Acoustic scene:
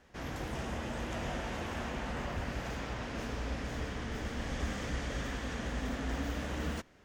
elevator